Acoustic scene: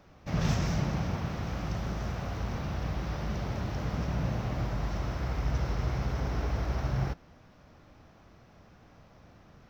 residential area